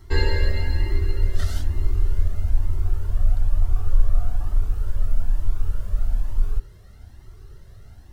Toy records#23-F4-04
Complete Toy Piano samples. File name gives info: Toy records#02(<-number for filing)-C3(<-place on notes)-01(<-velocity 1-3...sometimes 4).
toys, sample, instrument, toypiano, toy, piano, samples